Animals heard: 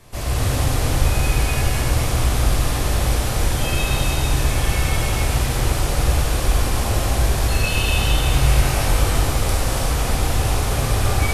Wood Thrush